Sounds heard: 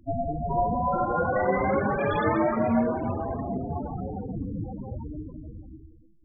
subway and metro and underground, rail transport, vehicle